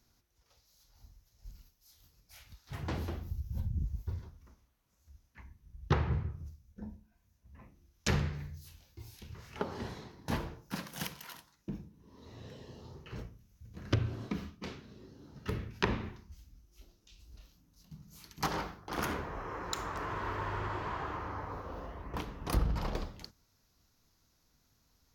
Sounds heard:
footsteps, wardrobe drawer open close, window open close